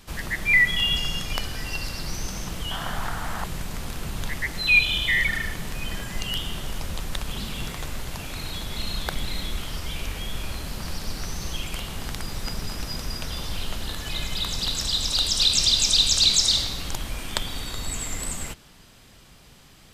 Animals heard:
Bay-breasted Warbler, Black-throated Blue Warbler, Ovenbird, Red-eyed Vireo, Veery, Wood Thrush, Yellow-rumped Warbler